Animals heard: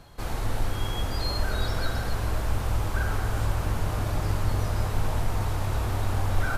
American Crow, Hermit Thrush, Pine Warbler